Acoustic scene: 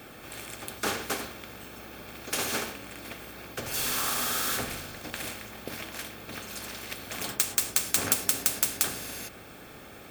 kitchen